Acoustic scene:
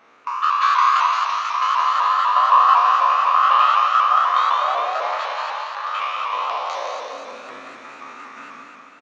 restroom